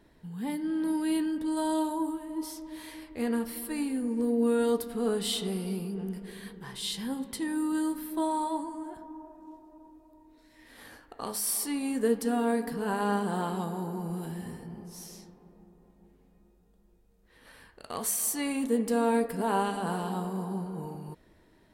female vocal, "dark clouds"
Another vocal clip from my song "the upward swing".
Recorded in Ardour with the UA4FX interface and the the t.bone sct 2000 mic.
woman, female-vocal, singing, female, dark